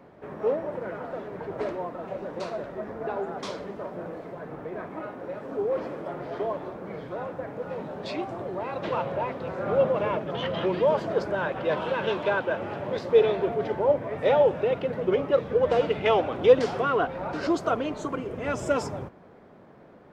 TRATADA190127 0772 ambiencia radios
Stadium Field Recording
Stadium, Recording, Field